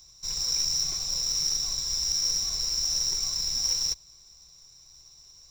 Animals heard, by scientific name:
Physalaemus cuvieri